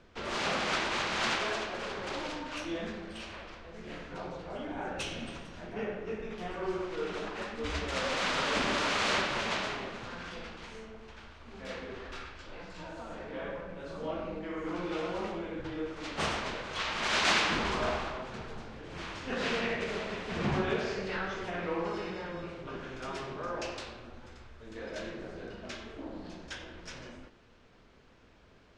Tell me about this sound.
film set roomy voices and gaffers working thuds, gels rolling up in large hall1
voices, film, working, set, crew, gaffers, roomy